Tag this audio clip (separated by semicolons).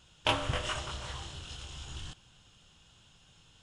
drone; effects; field-recording; pipe; stone; water